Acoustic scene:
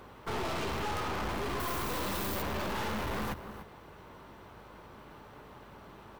subway station